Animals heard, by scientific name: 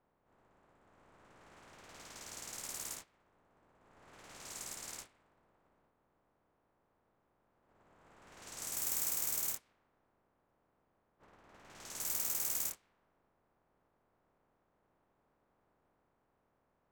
Chorthippus biguttulus